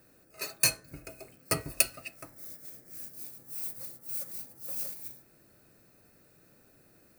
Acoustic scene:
kitchen